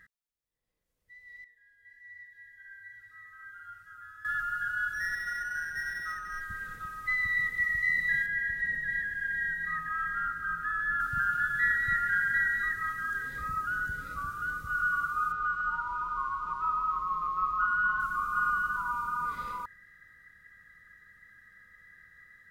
Me whistling the folk song oranges and lemons, then added some reverb and delay. (used Logic)